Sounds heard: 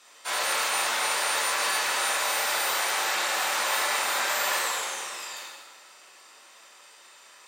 vacuum cleaner